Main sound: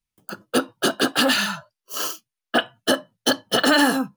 throat clearing